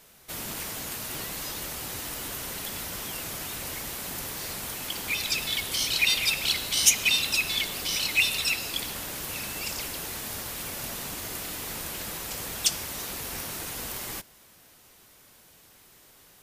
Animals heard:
African Gray Flycatcher, Fork-tailed Drongo